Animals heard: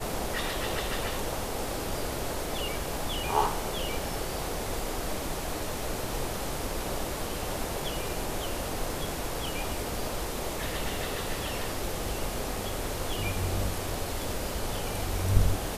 American Robin, Common Raven, Pacific-slope Flycatcher, Steller's Jay